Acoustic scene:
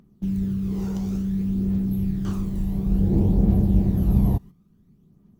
elevator